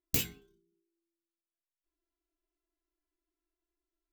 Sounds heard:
thump and thud